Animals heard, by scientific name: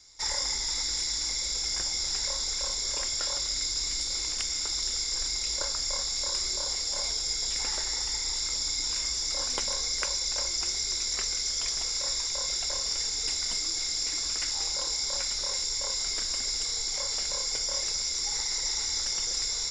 Boana albopunctata, Boana lundii